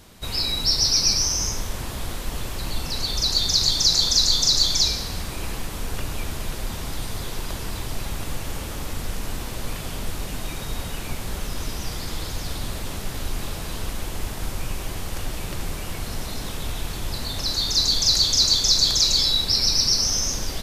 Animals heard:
Black-throated Blue Warbler, Chestnut-sided Warbler, Mourning Warbler, Ovenbird, White-throated Sparrow